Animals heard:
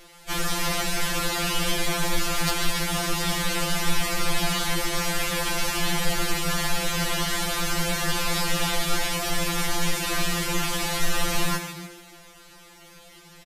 Red-eyed Vireo